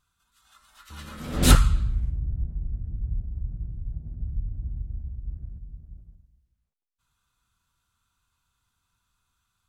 Trailer hit 2
Industrial Sounds M/S Recording --> The recorded audio is processed in logic by using different FX like (reverse/reverb/delay/all kinds of phasing stuff)
Enjoy!
woosh, design, fx, boom, film, effect, cinema, garage, sound, effects, hits